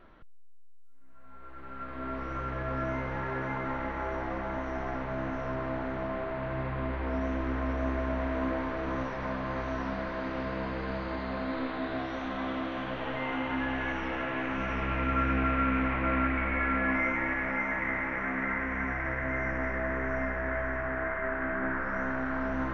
cine background5
made with vst instruments